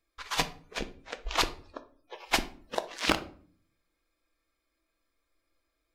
moving stuff and my mic around